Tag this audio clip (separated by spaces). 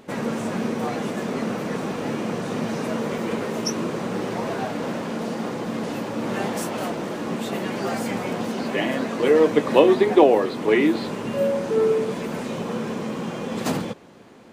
metro subway mta NYC new-york PA field-recording